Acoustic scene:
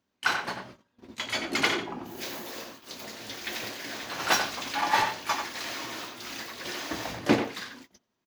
kitchen